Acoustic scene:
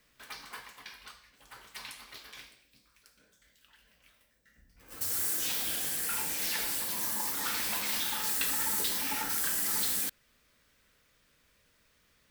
restroom